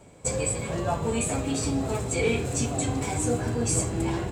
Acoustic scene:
subway